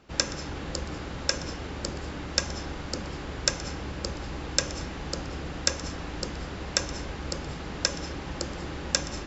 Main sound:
valve